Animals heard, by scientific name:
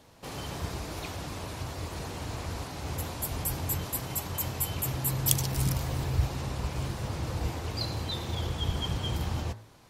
Yoyetta celis